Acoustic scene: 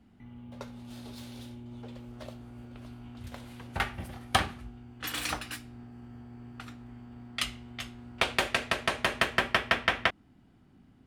kitchen